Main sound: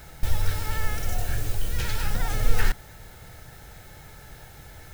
mosquito